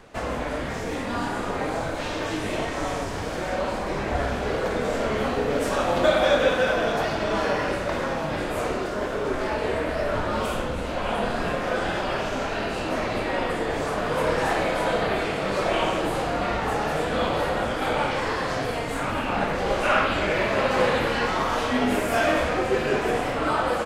Restaurant ambience
This was recorded with an H6 Zoom recorder at a bar called 28 degrees thirst and thought it would work well for a restaurant, bar or any similar public setting for background noise.
atmosphere, ambience, atmospheres, general-noise, background, field-recording, soundscape, public, OWI, roomtones, ambiance, people, roomtone, ambient